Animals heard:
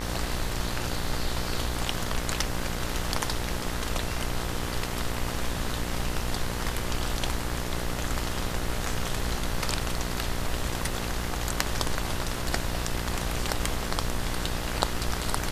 Ovenbird